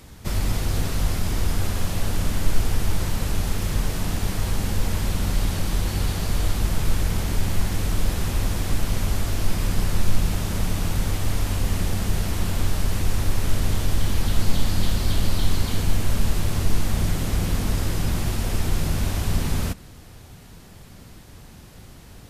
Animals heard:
Black-throated Green Warbler, Ovenbird, Yellow-rumped Warbler